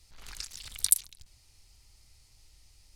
rubber anti stress ball being squished
recorded with Rode NT1a and Sound Devices MixPre6